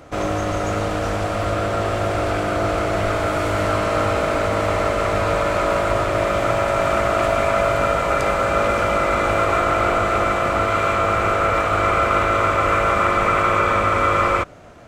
Ambience by the River
Recorded using Zoom H6 XY configured microphones with 120-degree wideness on both mics with a camera stand holding it and it was slightly lowered down to record the water clearer.
It was on Monday evening, less wind and not too many people exercising in the park. The park is near to a road, and the river of Brunei. This recording aims to record the water boat, the water splashes on the stairs which were created by the waves and the overall sound that could hear in the park like running, walking, chatting, traffic and etc.
ambient, chatting, engine, field-recording, jogging, park, river, running, splash, talking, traffic, walking, water, waterboat, waves